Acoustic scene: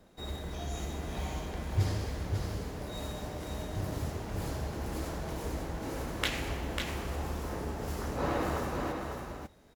subway station